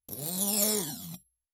BS Scrape 22
metallic effects using a bench vise fixed sawblade and some tools to hit, bend, manipulate.